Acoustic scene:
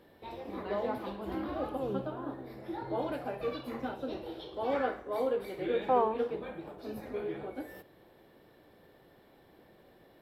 crowded indoor